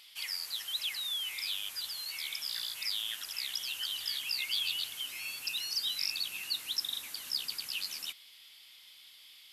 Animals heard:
Eurasian Skylark, Red-billed Leiothrix